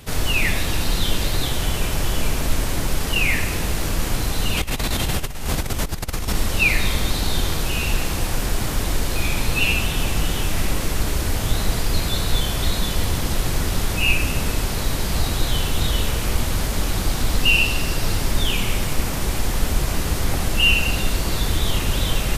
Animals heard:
Veery